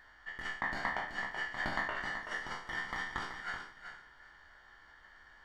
IMPROV PERCS 135 2 BARS 130 BPM
Sources were placed on the studio floor and played with two regular drumsticks. A central AKG C414 in omni config through NPNG preamp was the closest mic. Two Josephson C617s through Millennia Media preamps captured the room ambience. Sources included water bottles, large vacuum cleaner pipes, wood offcuts, food containers and various other objects which were never meant to be used like this. All sources were recorded into Pro Tools through Frontier Design Group converters and large amounts of Beat Detective were employed to make something decent out of our terrible playing. Final processing was carried out in Cool Edit Pro. Recorded by Brady Leduc and myself at Pulsworks Audio Arts.
cleaner, beats, groovy, bottle, loop, lumber, funky, food, dance, drum-loop, container, metal, improvised, acoustic, drum, fast, loops, board, 130-bpm, hoover, beat, ambient, break, drums, garbage, industrial, music, breakbeat, beam, hard